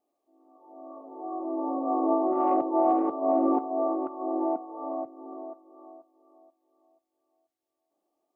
Neo Sweep
A light sweep effect useful for subtler transitions